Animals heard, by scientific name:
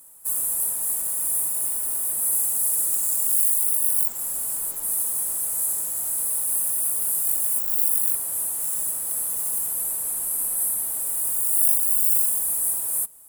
Saga hellenica